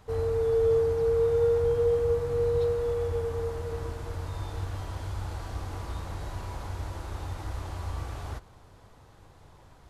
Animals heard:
Black-capped Chickadee